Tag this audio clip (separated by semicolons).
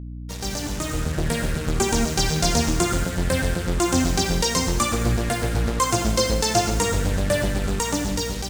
LemonDAW; Software; Tracker